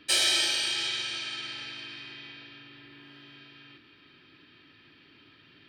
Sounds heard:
crash cymbal, cymbal, percussion, musical instrument, music